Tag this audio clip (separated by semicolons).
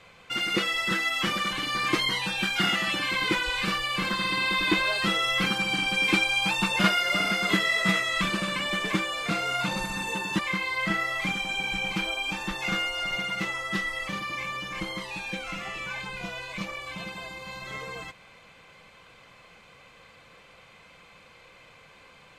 celebration; gaitas; street; festive; bagpipes